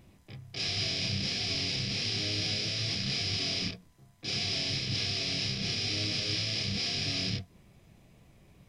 groove loop 7
i think most of thease are 120 bpm not to sure
1, groove, guitar, hardcore, heavy, loops, metal, rock, rythem, rythum, thrash